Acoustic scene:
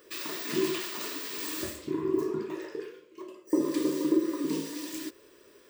restroom